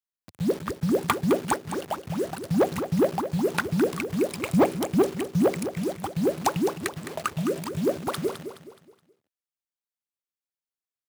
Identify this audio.
Bubbling water
Water Bubbles Bottle Plastic
Water, Bottle, Bubbles, Plastic